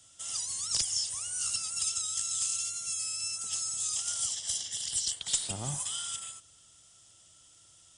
OP Bohrer 10
Geräusche aus einem Operationssaal: Drill noise with clinical operating room background, directly recorded during surgery
usche, clinical, noise, OP, Operationssaal, OR, Ger, surgery, Klinischer, Theater, Operating